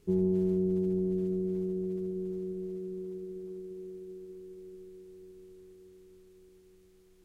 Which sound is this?
F#, on a nylon strung guitar. belongs to samplepack "Notes on nylon guitar".